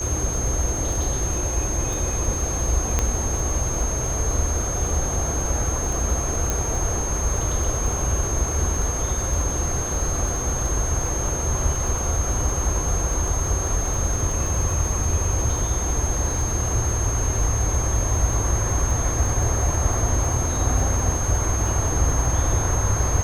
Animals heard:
Tufted Titmouse